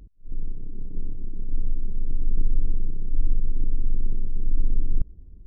Synthetic low fi rumble